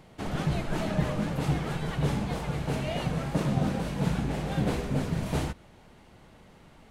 Walking Av. Corrientes sound ambience
murga, protest, Street, Buenos-Aires, marcha, drums